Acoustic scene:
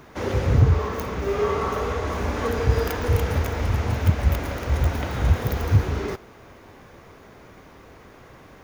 subway station